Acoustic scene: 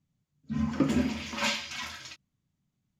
restroom